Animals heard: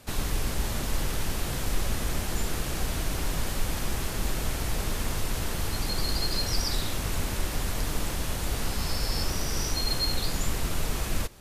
Black-throated Green Warbler, Yellow-rumped Warbler